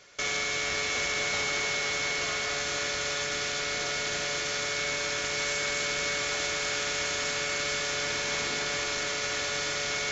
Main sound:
pump